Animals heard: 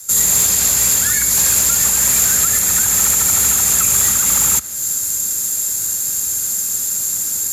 Gray-headed Chachalaca, Hoffmann's Woodpecker